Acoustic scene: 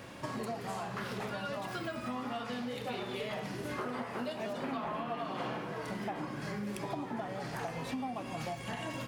crowded indoor